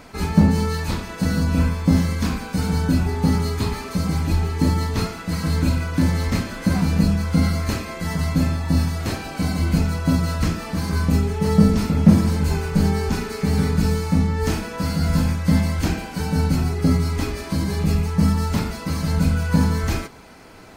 Music from the middle ages 07 2013-08-10 Douce Dame Jolie
This piece is called "Douce Dame Jolie"
This was recorded a fine Saturday in august, at the local viking market in Bork, Denmark. Three musicians played a little concert inside the viking church. Unfortunately i have no setlist, so i can't name the music.
Recorded with an Olympic LS-100 portable recorder, with internal mics.
Please enjoy!
bagpipe, band, bork, concert, denmark, Douce-Dame-Jolie, drum, drums, entertainment, fedel, fiddle, field-recording, gige, gigue, historical, history, hurdy-gurdy, instrumental, internal-microphone, jutland, medieval, middle-age, middle-ages, music, musicians, olympus-ls100